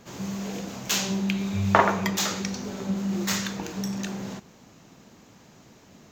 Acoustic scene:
restaurant